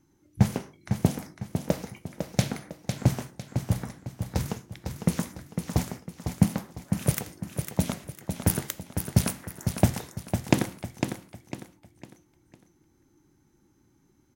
Kitchen floor - heavy footsteps